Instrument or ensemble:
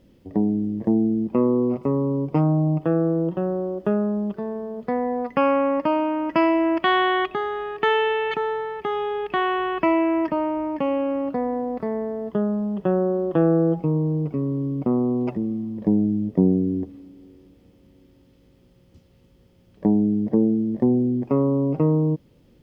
electric guitar